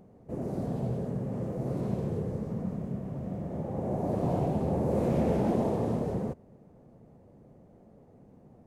On the highway north from Bologna, Italy I recorded cars rushing by, recorder laid down on the ground only 1 meter away from where the cars passed by. Recorded with an Olympus LS-10.
car, cars, field-recording, highway, noise, outdoor, street